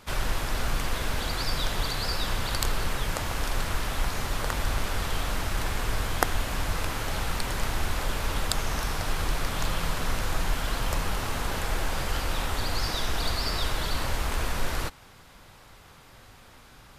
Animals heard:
Common Yellowthroat